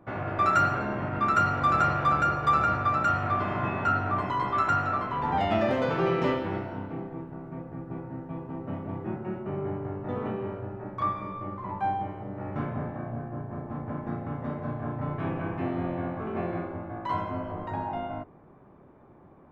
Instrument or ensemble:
solo piano